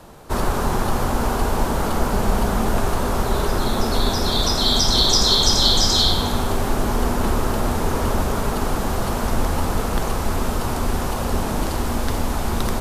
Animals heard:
Ovenbird